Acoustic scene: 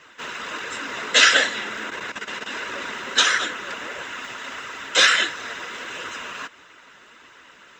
bus